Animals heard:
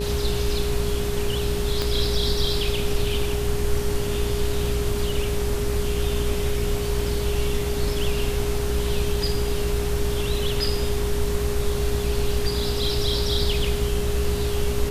Hairy Woodpecker, Mourning Warbler, Ovenbird, Red-eyed Vireo